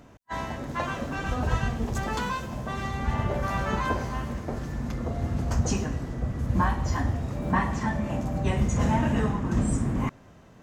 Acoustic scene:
subway station